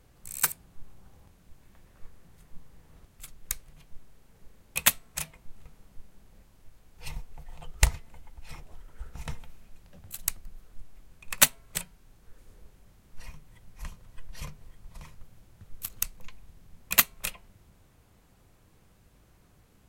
Me cocking and then firing the shutter of a 1930's Ihagee Prontor 2 folding camera at different speeds.